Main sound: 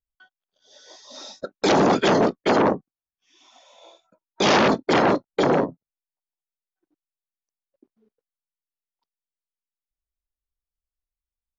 cough